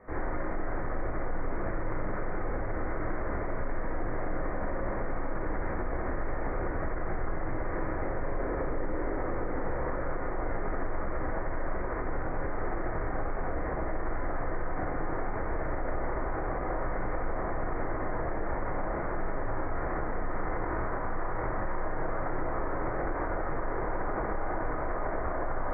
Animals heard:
Blackburnian Warbler, Golden-crowned Kinglet, Ovenbird